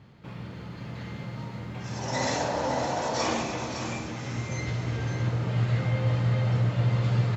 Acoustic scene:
elevator